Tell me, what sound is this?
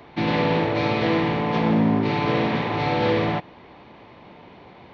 Worthless Scavenger
Guitar, bass & Drums